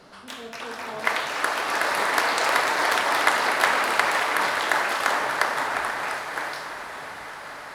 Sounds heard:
applause, human group actions